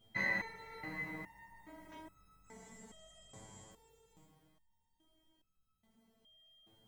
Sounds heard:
piano, keyboard (musical), musical instrument, music